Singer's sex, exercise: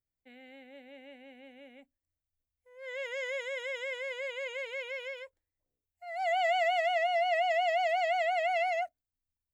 female, long tones